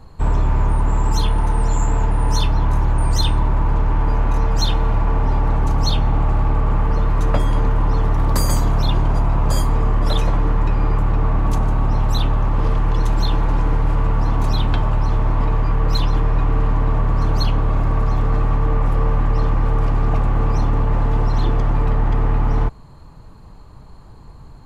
CFX-20130331-UK-DorsetHarbour01
Small Harbour Ambience
Ambience, Harbour, Small